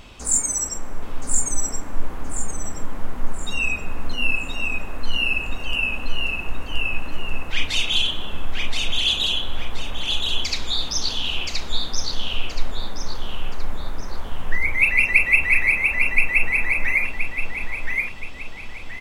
Recording of a Song Thrush (Turdus philomelos)on a Saturday evening in March in Perthshire/Scotland at the edge of a forest. AT3031 microphones, Shure FP-24 preamp into Olympus LS-10 recorder.